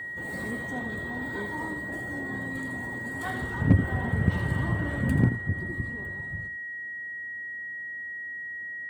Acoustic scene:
residential area